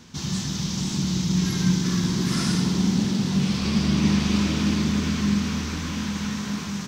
Very noisy cicadas in my front yard. No mechanical noises except for a truck driving by about 35 seconds through. Some birds chirping and dogs barking in the background.
bird, cicada, dog, field-recording, outdoors, outside